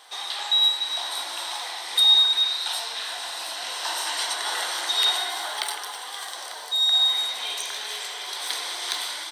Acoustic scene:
subway station